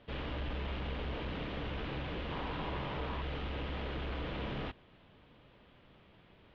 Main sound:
fan